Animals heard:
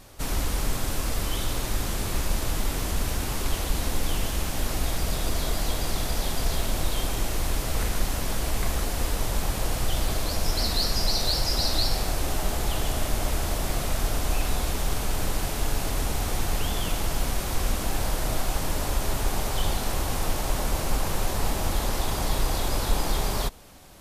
Blue-headed Vireo, Common Yellowthroat, Ovenbird